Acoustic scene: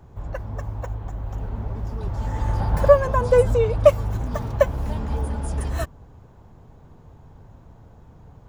car